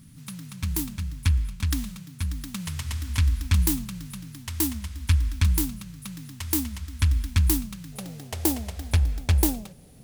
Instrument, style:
drum kit, rock